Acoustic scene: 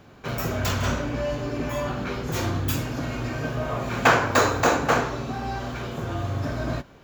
cafe